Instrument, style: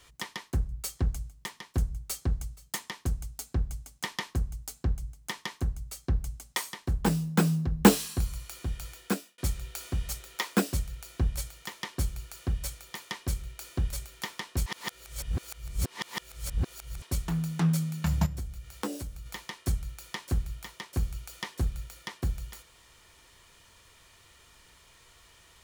drum kit, afrobeat